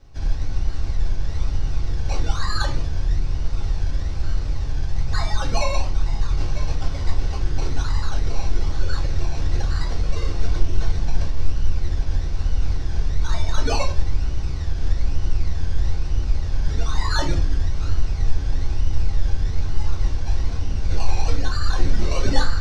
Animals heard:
American Crow, Eastern Wood pewee, Ovenbird, Veery, Winter Wren